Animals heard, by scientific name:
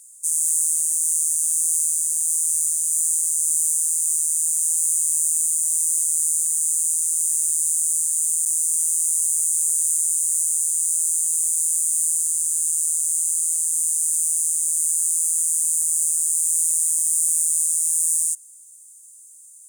Diceroprocta eugraphica